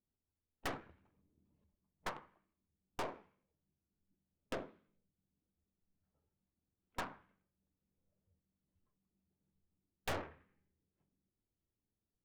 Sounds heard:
hands